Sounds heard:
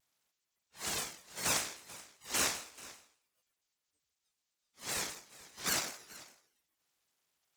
bird vocalization and bird call and bird song, bird, wild animals, animal